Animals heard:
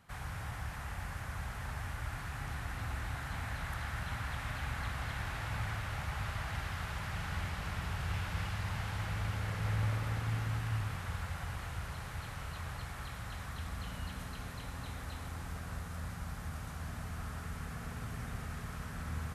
Northern Cardinal